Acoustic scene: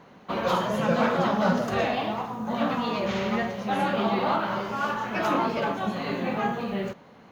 crowded indoor